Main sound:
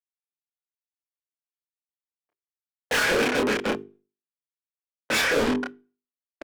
laughter